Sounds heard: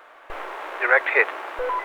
male speech and man speaking, speech, human voice